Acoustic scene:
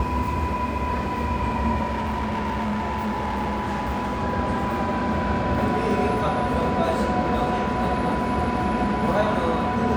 subway station